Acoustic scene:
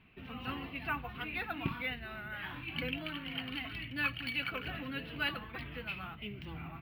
crowded indoor